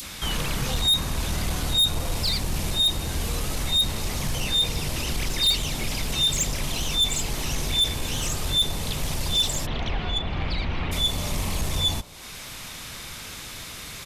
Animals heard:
Parrot-billed Sparrow, Pygmy Batis, White-bellied Canary